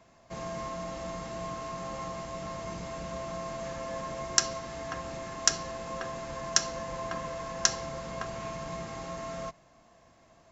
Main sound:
valve